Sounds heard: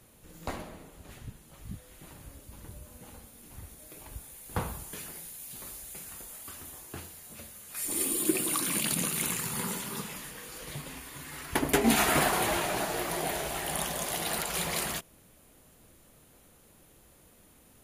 footsteps, running water, toilet flushing